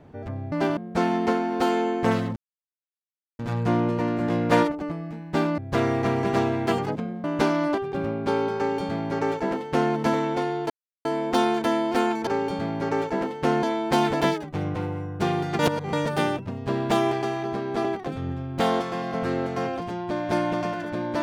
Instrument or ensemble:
acoustic guitar